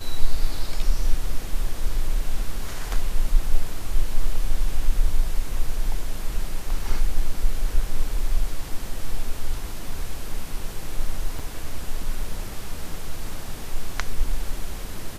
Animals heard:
Black-throated Blue Warbler